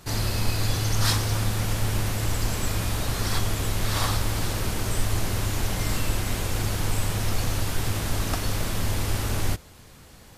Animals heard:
Hermit Thrush, Pine Warbler